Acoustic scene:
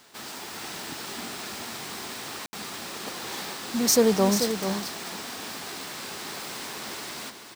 park